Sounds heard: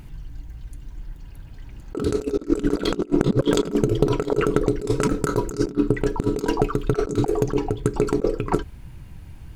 trickle and dribble, car passing by, sink (filling or washing), gurgling, pour, liquid, car, motor vehicle (road), vehicle, domestic sounds and home sounds, water